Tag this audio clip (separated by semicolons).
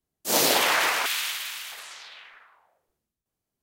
atmospheric; odd; strange; weird; sci-fi; effect; sample; fx; space; Yamaha-RM1x; noise